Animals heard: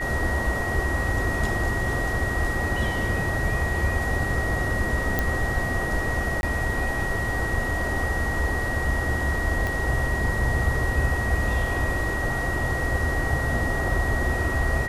Yellow-bellied Sapsucker